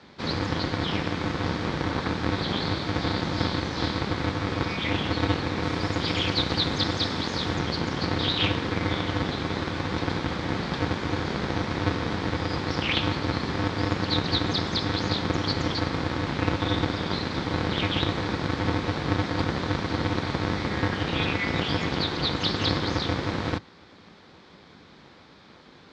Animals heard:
Hermit Thrush, Indigo Bunting, Ovenbird, Red-eyed Vireo